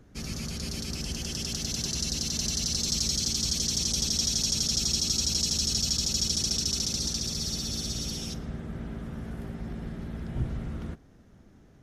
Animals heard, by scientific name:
Neotibicen tibicen